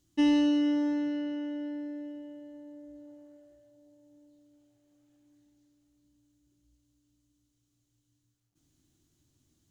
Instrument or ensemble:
harpsichord